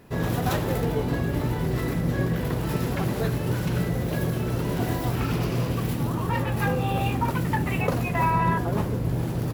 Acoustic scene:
crowded indoor